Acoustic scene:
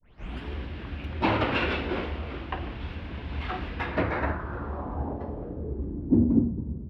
restaurant